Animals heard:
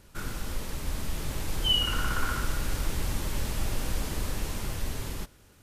Downy Woodpecker, Hermit Thrush